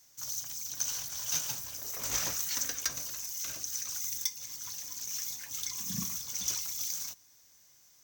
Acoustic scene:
kitchen